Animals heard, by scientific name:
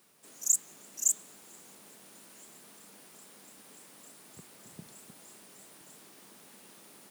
Pholidoptera aptera